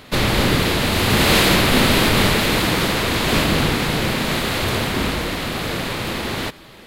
"Cape Spartel" is the place where the Mediterranean sea meets the Atlantic ocean. The water dug caves into the rock of the coast : where this recording took place.
Zoom H2 + Soundman OKM II
Cape Spartel, Morocco - january 2011